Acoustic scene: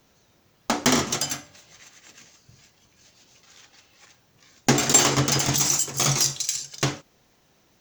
kitchen